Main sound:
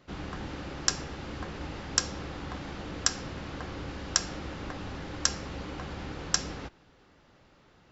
valve